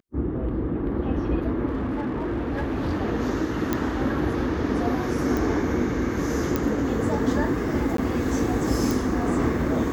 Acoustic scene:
subway